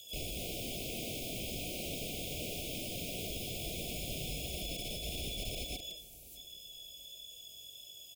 violin arco non vib G#5
violin arco non vibrato
arco, non, vibrato, violin